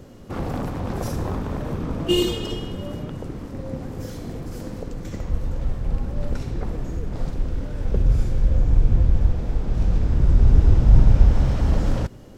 In Bruges, a street performer with a hand-wound barrel organ
street-singer, street, barrel-organ, organ, bruges